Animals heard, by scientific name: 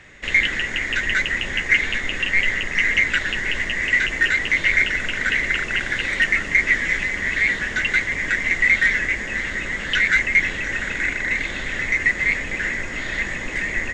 Boana bischoffi, Elachistocleis bicolor, Scinax perereca, Sphaenorhynchus surdus